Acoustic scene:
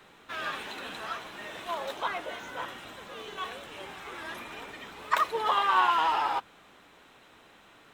park